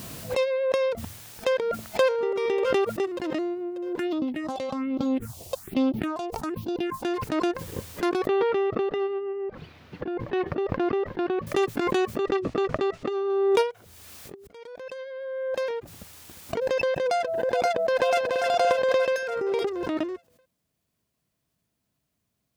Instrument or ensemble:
acoustic guitar